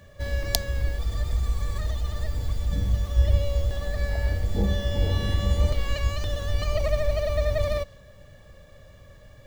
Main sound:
mosquito